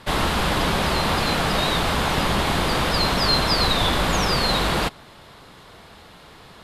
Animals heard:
Cabanis's Ground-Sparrow